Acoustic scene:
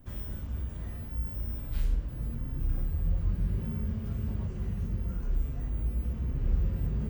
bus